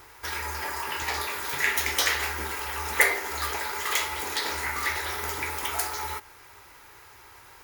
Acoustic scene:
restroom